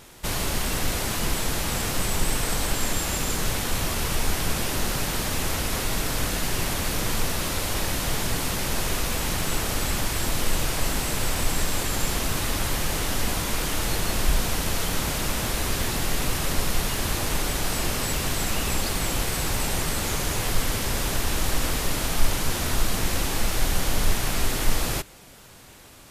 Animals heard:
Golden-crowned Kinglet